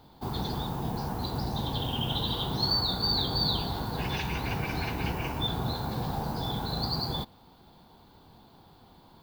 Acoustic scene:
park